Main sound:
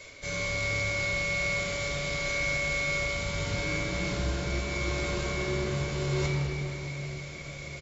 pump